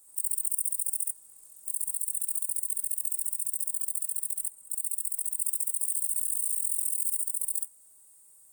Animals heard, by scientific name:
Tettigonia viridissima